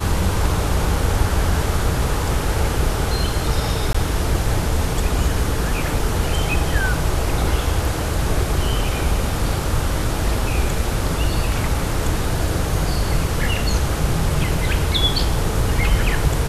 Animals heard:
Gray Catbird